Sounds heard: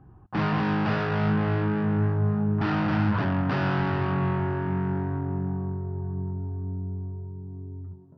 guitar, plucked string instrument, musical instrument, music